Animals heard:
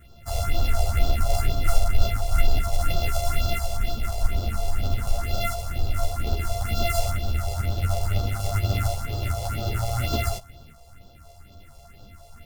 American Crow, Black-capped Chickadee, Red-winged Blackbird, Yellow Warbler